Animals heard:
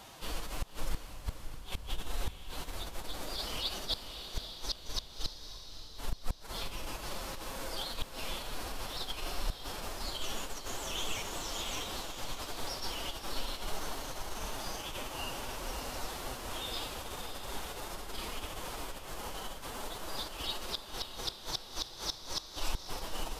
Black-and-white Warbler, Chestnut-sided Warbler, Eastern Wood pewee, Evening Grosbeak, Ovenbird, Pine Warbler, Red-eyed Vireo